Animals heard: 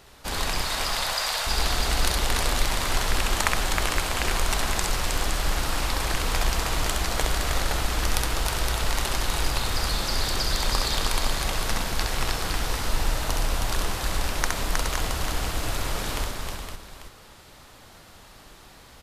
Black-throated Green Warbler, Ovenbird